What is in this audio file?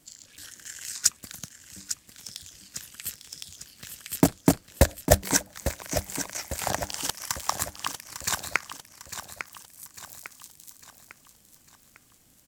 The sound of a body being teared apart and stabbed. This sound was recreated with a paprika.